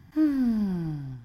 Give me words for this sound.
Essen, lecker, zufrieden
eat delicious yummy mmh
eat, yummy, mmh, happy, satisfied, delicious